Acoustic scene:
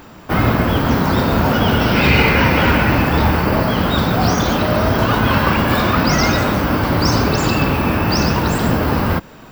park